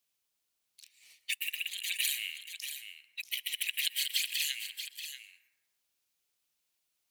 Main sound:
throat clearing